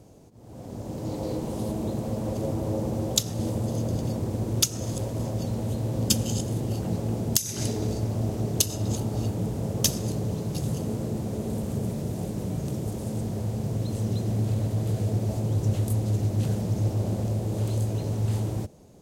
20220215.digging.under.01
Someone digs, with overheading helicopter noise. Matched Stereo Pair (Clippy XLR, by FEL Communications Ltd) into Sound Devices Mixpre-3
aircraft, army, digging, engine, field-recording, helicopter, military, trench, war